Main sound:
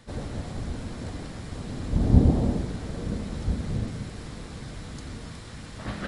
thunder